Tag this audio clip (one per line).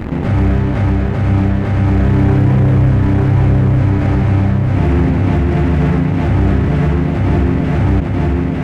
atmosphere
cello
music
sound
ambience